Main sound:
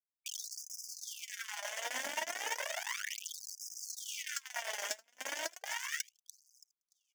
valve